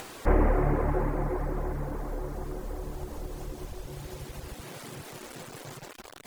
My take on the 'Cinematic Horn', also known as 'braaam', you've heard in the last 1000 movie trailers. Ridiculously aggrandizing and dramatic, the sound, in all its different shades, is ubiquitous in Hollywood and worldwide production. Not that Hollywood tends to aggrandize things, does it??
This is a D note in 2 octaves.
(Please note, you'll not hear those subtle strident frequencies in the downloaded version. They're due to preview's compression.)